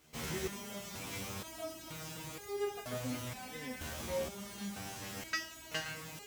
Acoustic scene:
restaurant